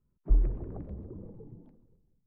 Under Water Splash 3
A short out-take of a longer under water recording I made using a condom as a dry-suit for my Zoom H4n recorder.
Recorded while snorkeling in Aqaba, Jordan. There we're a lot of beautiful fish there but unfortunately they didn't make a lot of sounds.